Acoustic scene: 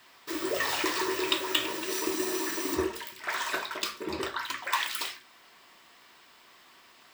restroom